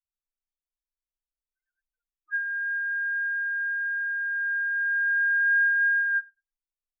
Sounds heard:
wind instrument and woodwind instrument, musical instrument, music